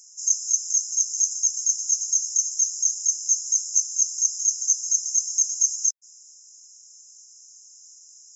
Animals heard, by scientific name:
Anaxipha tinnulenta